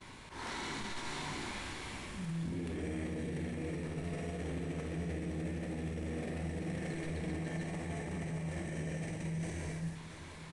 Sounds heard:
singing, musical instrument, human voice, music